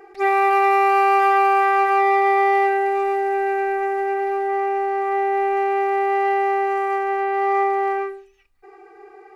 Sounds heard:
wind instrument and woodwind instrument, musical instrument, music